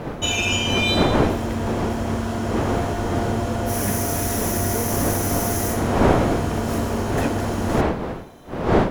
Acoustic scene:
subway station